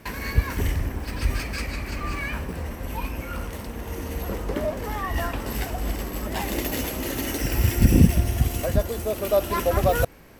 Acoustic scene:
park